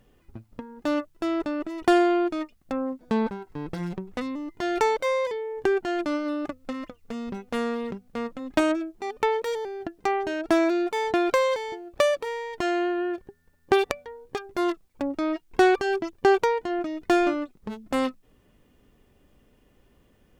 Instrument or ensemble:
acoustic guitar